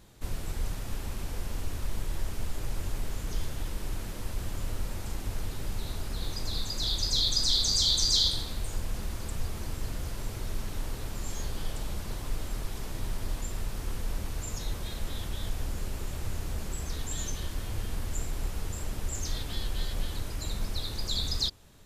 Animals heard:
Black-capped Chickadee, Ovenbird